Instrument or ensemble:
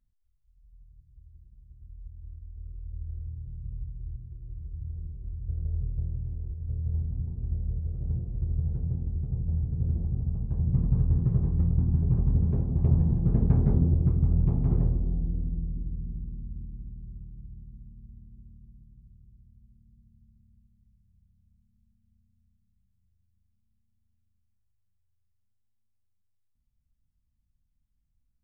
bass drum